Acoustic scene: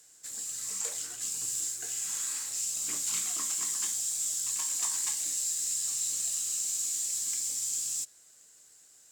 restroom